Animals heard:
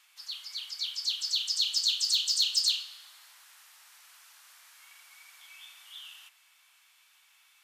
Ovenbird, Scarlet Tanager, Tufted Titmouse